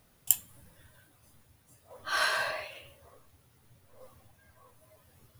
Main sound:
sigh